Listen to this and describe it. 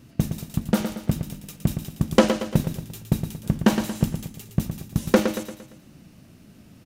surf-quiet-loop
A loop of a kind of surf-like, 60's-like rock beat, breakdown section